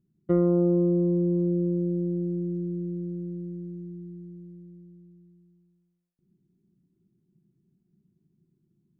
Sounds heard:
bass guitar, guitar, plucked string instrument, musical instrument, music